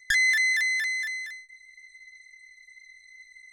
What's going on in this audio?
coin chime
A system sound for when the game notices a person inserting a coin into machine. Created using BFXR
8-bit, arcade, bfxr, chip, chippy, game, retro, sfxr, square, tone, video-game, wave